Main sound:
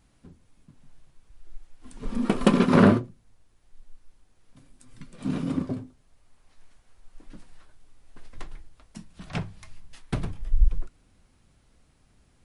footsteps